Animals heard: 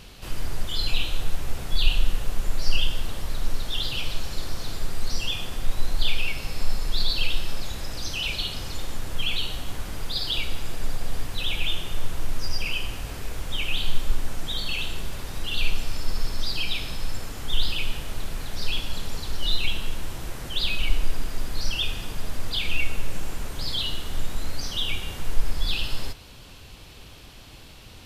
Black-throated Green Warbler, Blackburnian Warbler, Dark-eyed Junco, Eastern Wood pewee, Ovenbird, Pine Warbler, Red-eyed Vireo